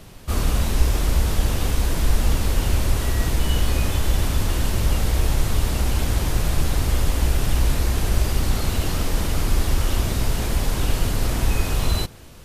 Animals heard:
Hermit Thrush